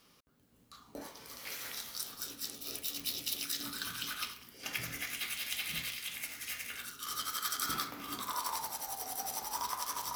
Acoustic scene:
restroom